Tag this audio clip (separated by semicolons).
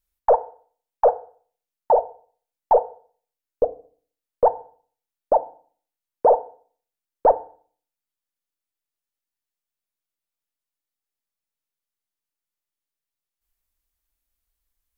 de; lluvia; mejorado